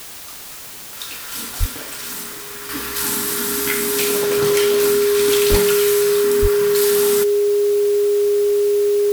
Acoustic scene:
restroom